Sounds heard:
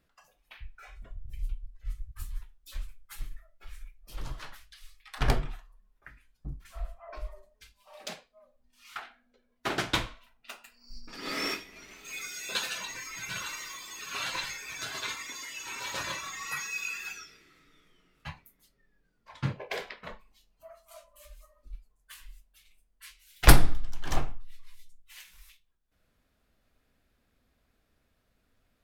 door open close, footsteps, vacuum cleaner, window open close